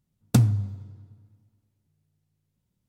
Drum Hit 2 FF037
1 quick beat on a drum. Low pitch, minimal reverberation. muted
drum, drum-beat